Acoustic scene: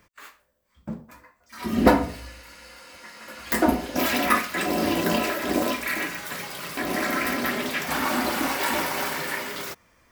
restroom